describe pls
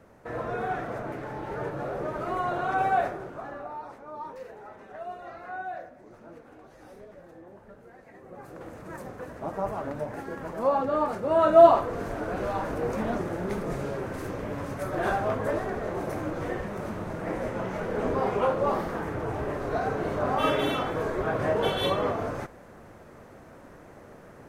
An early evening walk through the streets of Khan El Khalili bazaar in Cairo, Egypt.
bazaar, Egypt, Khan, souk, El, Khalili, market, souq, Cairo